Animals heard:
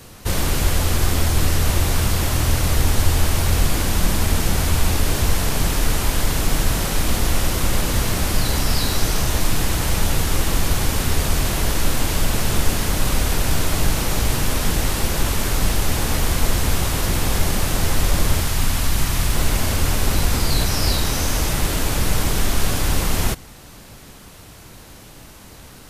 Black-throated Blue Warbler